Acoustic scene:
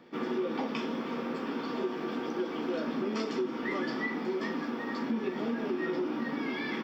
park